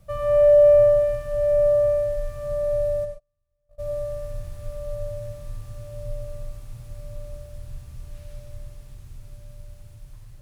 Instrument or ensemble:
grand piano